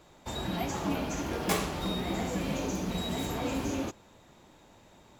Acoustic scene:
subway station